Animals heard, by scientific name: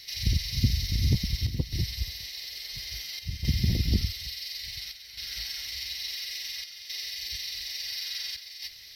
Psaltoda harrisii